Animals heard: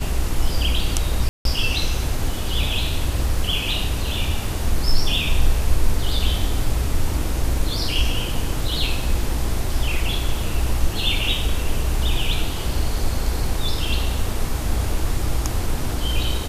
Black-throated Blue Warbler, Red-eyed Vireo